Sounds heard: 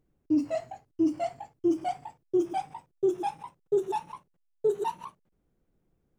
laughter, human voice